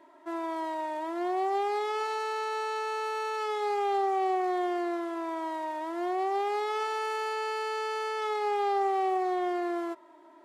HLS Warnung Köln-Niehl
Unbearbeitete und nicht übersteuerte Aufnahme einer HLS273 Sirene in Köln bei der großen Sirenenprobe im Oktober 2015. Signal: Warnung.
Unedited Recording of a german electro/mechanical/pneumatical-siren (type HLS273, manuf. by company Hörmann) at the big siren-testing in the Cologne area, in october 2015. Signal: Warning.
alarm, all-clear, allclear, civil, defense, disaster, emergency, mechanical, raid, signal, siren, sirene, warning